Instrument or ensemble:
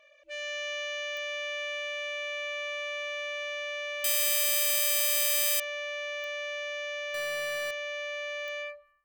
alto saxophone